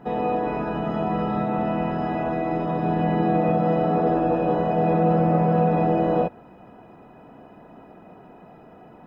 Layered bell tones generated in CoolEdit. Reverb, echo and noise reduction added.
airy, ambience, atmospheric, background, bell, bell-tone, cinematic, layered, mellow, pad, processed, soundscape, spacey, synth